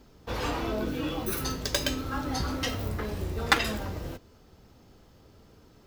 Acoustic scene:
restaurant